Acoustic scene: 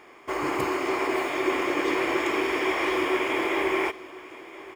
car